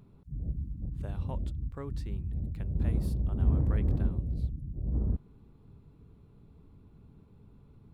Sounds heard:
speech, wind, human voice